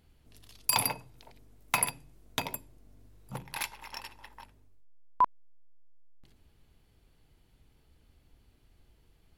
Ice in glass
catering, field-recording, pack, running, stereo, tap, water